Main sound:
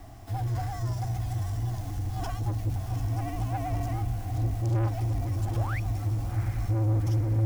mosquito